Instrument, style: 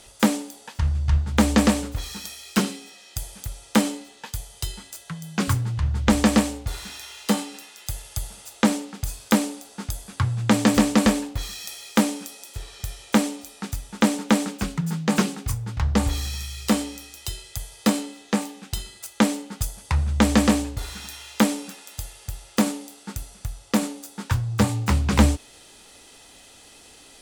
drum kit, neworleans